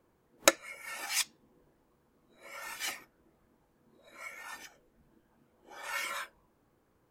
Smooth Metal Sliding
Sliding a spoon against the metal casing of a PC optical drive. Smooth sounding metallic slide. Processed in Audacity to remove background noise. Recorded on Zoom H2.
smooth, metal, metallic, field-recording, mechanical, slide, scrape